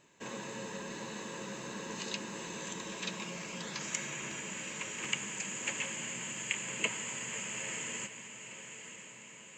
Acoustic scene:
car